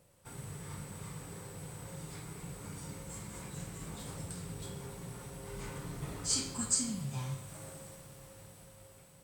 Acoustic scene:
elevator